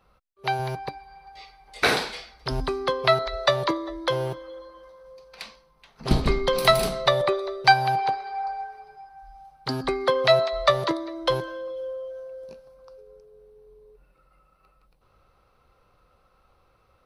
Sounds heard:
phone ringing, window open close